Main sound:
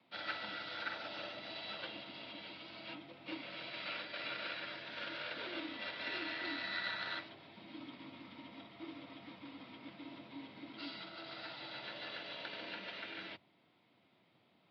power saw